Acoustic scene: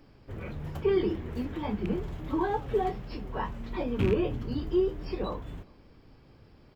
bus